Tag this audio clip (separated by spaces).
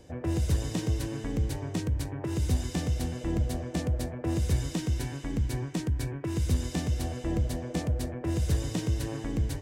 background fantasy fragment game loop music suspense